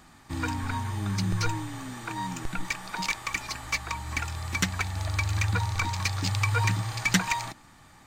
Failing Hard Drives (Glyphx) in Time cyclical
Failing Hard Drives
damage, decay, signal